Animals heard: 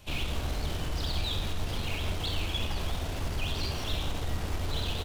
Red-eyed Vireo